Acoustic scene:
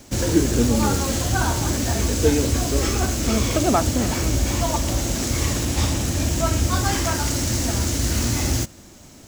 crowded indoor